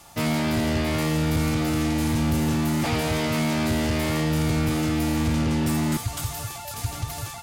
Metal Mix
A mix of sounds created by: ax-grinder, deathtomayo, and andreangelo edited by me with Audacity.